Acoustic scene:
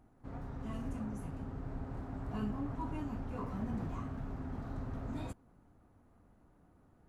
bus